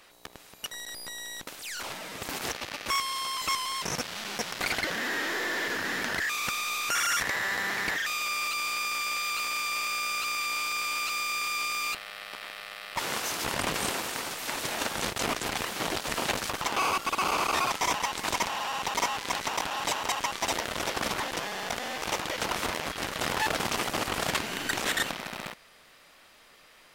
iPad startup and idle
recorded with induction coil
induction-coil, mic, emf